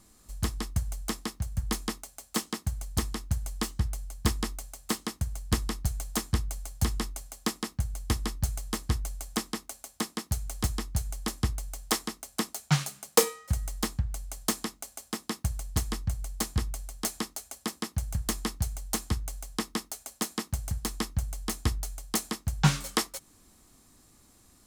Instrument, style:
drum kit, afrobeat